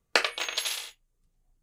Metal Key Falling on Wood
A metal key falls on wood and bounces slightly with a ringing sound.
Recorded in stereo via a Blue Yeti and Audacity. I did a light noise-removal filter to get rid of computer fans in the background.